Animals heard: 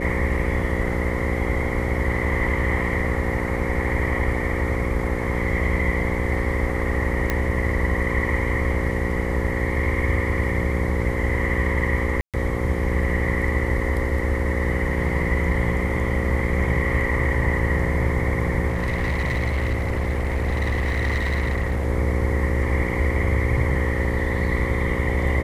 Veery